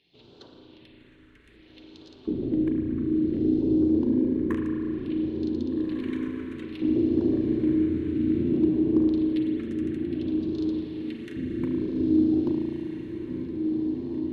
Cart RBR 3
A wooden book cart rolls on a wooden library room floor.
cart, field-recording, library, roll, wood